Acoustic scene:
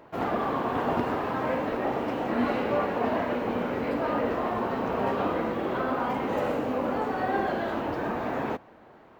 crowded indoor